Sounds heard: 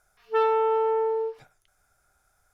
wind instrument and woodwind instrument, musical instrument, music